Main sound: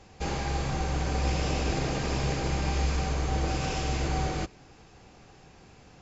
fan